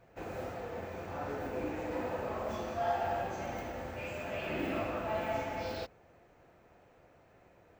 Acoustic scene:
subway station